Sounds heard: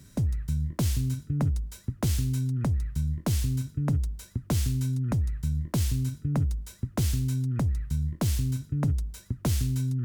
bass guitar, guitar, plucked string instrument, musical instrument, music